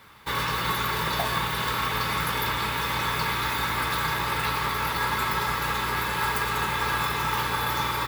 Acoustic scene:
restroom